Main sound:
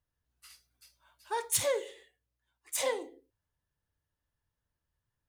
sneeze